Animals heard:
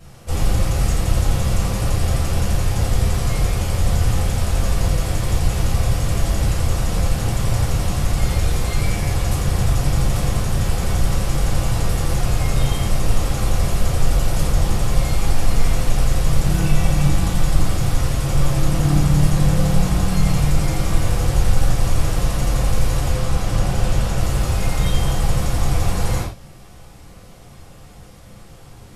Blue Jay, Wood Thrush